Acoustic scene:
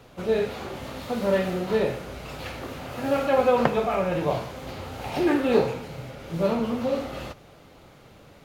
restaurant